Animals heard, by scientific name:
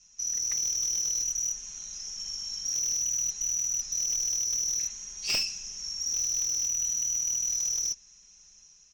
Dendropsophus minutus